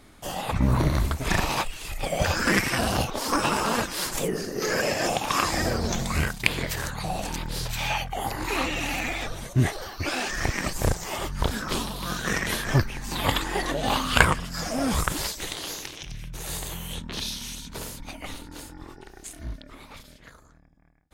Monster Groans, Grunts, Slobbers
Several monsters/zombies grunting, moaning, salivating, and growling. Created using processed/ effected vocalizations.
grunt, moan, slobber, zombie